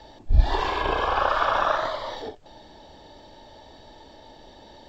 dragon growl breathy 3
Dragon sound created for a production of Shrek. Recorded and distorted the voice of the actress playing the dragon using Audacity.
monster, roar, vocalization, creature, dragon